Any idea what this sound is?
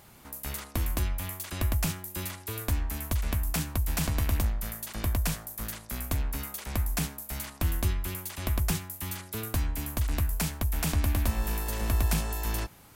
Melodic Synths
electronic, loop, music, synth